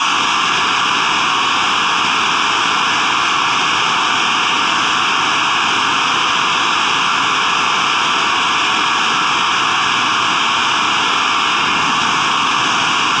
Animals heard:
Blue-headed Vireo